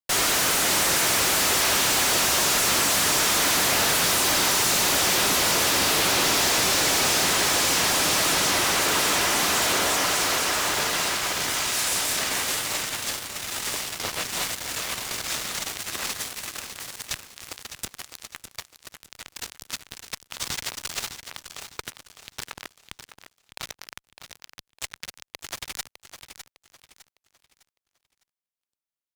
Fumigene maison
A home made smoke recorded on DAT (Tascam DAP-1) with a Sennheiser ME66 by G de Courtivron.